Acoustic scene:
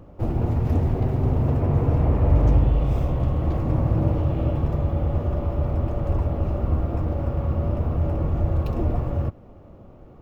bus